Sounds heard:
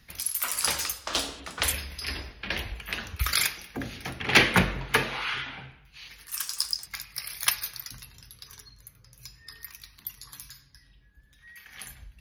door open close, footsteps, keychain